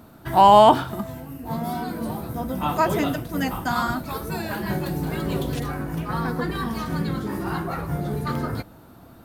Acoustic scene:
crowded indoor